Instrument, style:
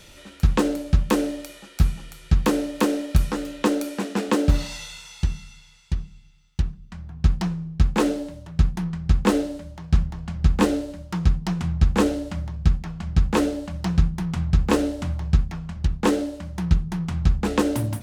drum kit, rock